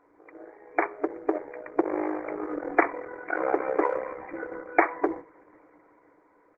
Dark Beat Synth Electro Atmo Ambience Drama Rap Slow Cinematic Music Surround
Ambience, Ambient, Atmo, Atmosphere, Beat, Drone, Electro, Film, Movie, Music, Rap, Slow, Surround